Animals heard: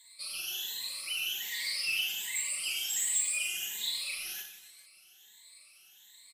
Black-and-white Warbler, Dark-eyed Junco, Red-eyed Vireo, Rose-breasted Grosbeak